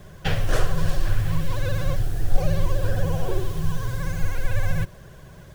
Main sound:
mosquito